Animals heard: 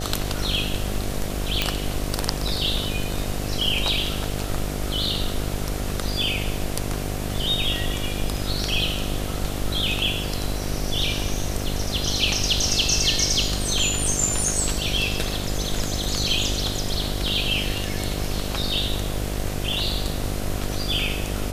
American Crow, Black-and-white Warbler, Black-throated Blue Warbler, Blackburnian Warbler, Ovenbird, Red-eyed Vireo, Wood Thrush